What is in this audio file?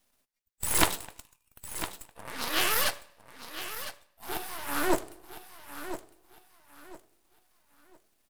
A sound I made for when the player exits enters and exits their inventory. Recorded using a ZoomH1 and edited in Adobe Audition.